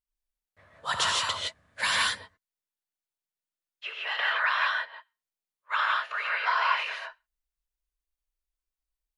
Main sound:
speech